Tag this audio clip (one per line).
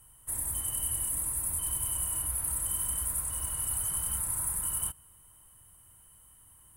car
hungary
crickets
night
summer
cicades
passing-by